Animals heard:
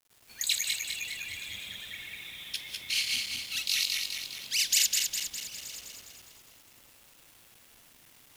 White-browed Robin-Chat